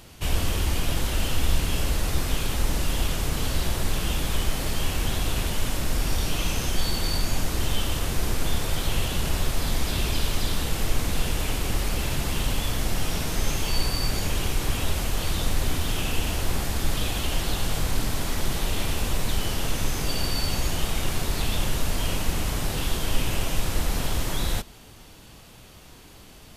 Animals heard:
Black-throated Green Warbler, Ovenbird, Red-eyed Vireo